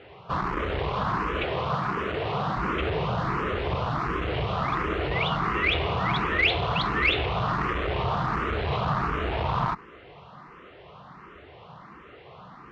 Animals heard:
Northern Cardinal